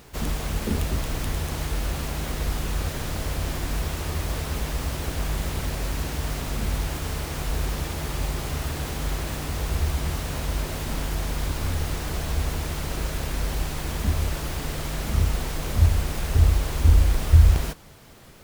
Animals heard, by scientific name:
Chorthippus acroleucus